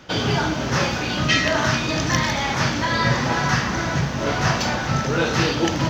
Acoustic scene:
crowded indoor